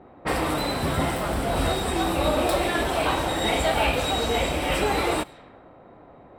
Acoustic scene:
subway station